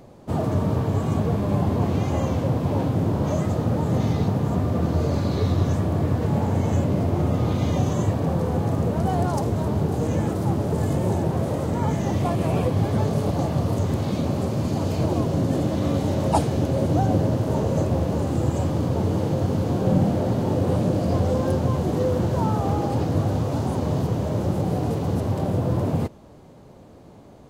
An atmos recording of Green Park, London during the daytime in summer.
If you would like to support me please visit my buymeacoffee page below.
Buy Me A Coffee
Piccadilly, Town, Park, Crowds, Atmosphere, City, Ambience, Green-Park, Westminster, People, Central-London, Tourists, London, Field-Recording, Atmos